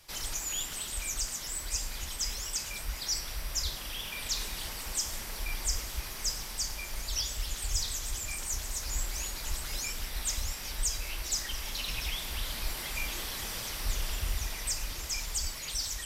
at night in the jungle - little river in background 2
same place, same night, but with less cicadas then the other recording.
field-recording, woods